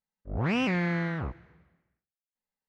Moon Fauna - 60
Some synthetic animal vocalizations for you. Hop on your pitch bend wheel and make them even stranger. Distort them and freak out your neighbors.
alien, animal, creature, fauna, sci-fi, sfx, sound-effect, synthetic, vocalization